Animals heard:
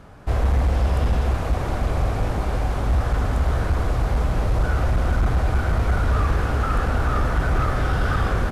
American Crow